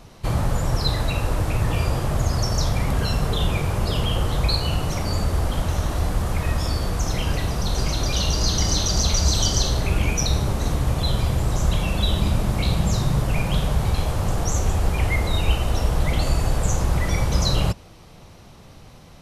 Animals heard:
Gray Catbird, Ovenbird